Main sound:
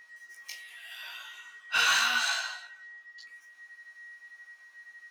sigh